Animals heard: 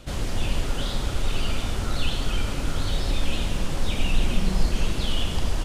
Red-eyed Vireo